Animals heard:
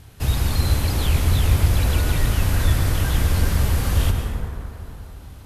Eurasian Skylark